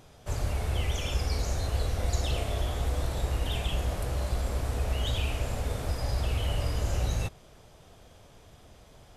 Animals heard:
Gray Catbird, Red-eyed Vireo